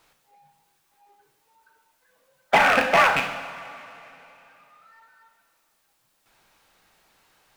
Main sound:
cough